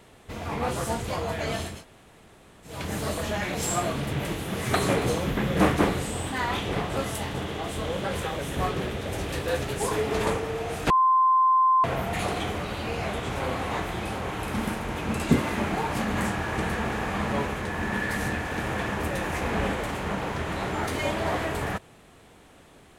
170721 StockholmMetro Aspudden INrideEX F
Inside an underground railway train arriving at the stop Aspudden in Stockholm/Sweden. The recorder is situated in the middle of the car, voices, train noises and the computer-voice announcer can be heard. The train is a fairly new model. At the end of the recording, the doors open and the recorder alights onto the platform.
Recorded with a Zoom H2N. These are the FRONT channels of a 4ch surround recording. Mics set to 90° dispersion.
urban, tunelbahnen, interior, riding, Europe, ambience, underground, surround, traffic, people, Sweden, Stockholm, field-recording, metro